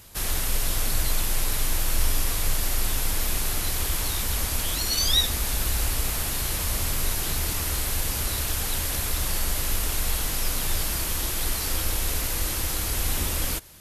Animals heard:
Eurasian Skylark, Hawaii Amakihi